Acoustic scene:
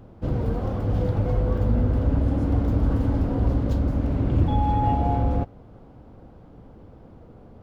bus